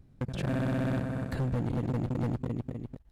Last night I finished these but actually i did them months and months ago... Pills.... ahh those damn little tablet that we think make everything O.K. But really painkillers only temporarily seperate that part of our body that feels from our nervous system... Is that really what you want to think ? Ahh. . Puppy love..... Last night was so...
kaoss, musik, noisy, processed, vocals, weird